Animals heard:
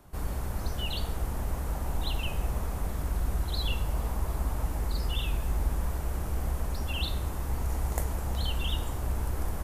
Red-eyed Vireo